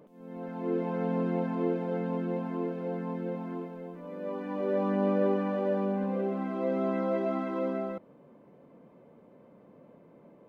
Electronic strings recorded from a MicroKorg. Rising melodic swell of sound.
electronica, synth